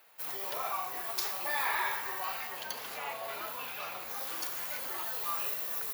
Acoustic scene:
restaurant